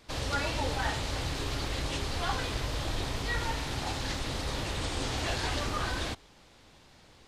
Bobcats pacing and hissing/growling recorded at Busch Wildlife Sanctuary with Olympus DS-40.
ambient, bobcat, cat, hiss